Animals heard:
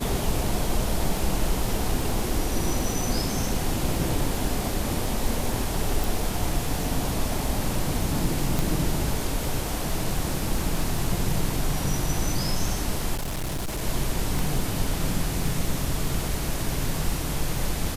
Black-throated Green Warbler, Purple Finch